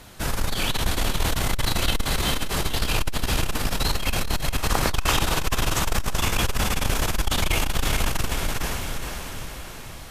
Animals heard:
Hermit Thrush, Red-eyed Vireo